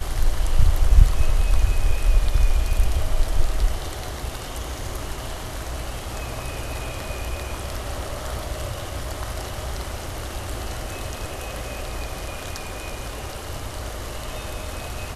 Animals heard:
Tufted Titmouse